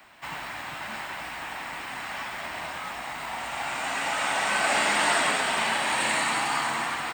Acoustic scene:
street